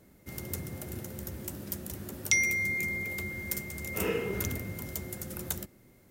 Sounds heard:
keyboard typing, phone ringing